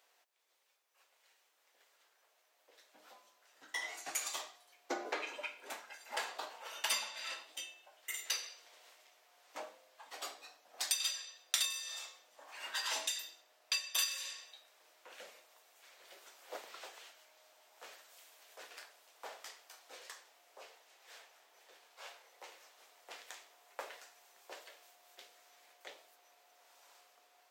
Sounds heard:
cutlery dishes, footsteps